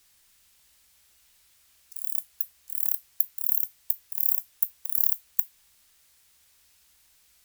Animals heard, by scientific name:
Barbitistes ocskayi